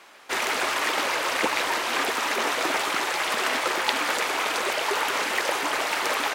a small stream. Sennheiser MKH60 + MKH30 into Shure FP24 preamp, Edirol R09 recorder. Decoded to mid-side stereo with free Voxengo VST plugin. Recorded at Arroyo El Palancar (Carcabuey, S Spain)
andalusia, babbling, brook, field-recording, nature, south-spain, stream, water